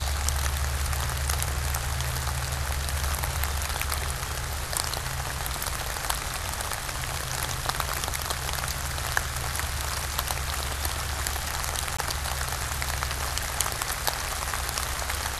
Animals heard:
Ovenbird